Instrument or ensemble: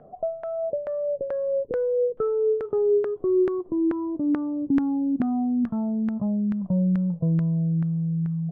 electric guitar